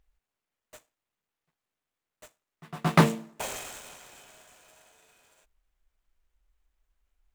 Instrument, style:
drum kit, country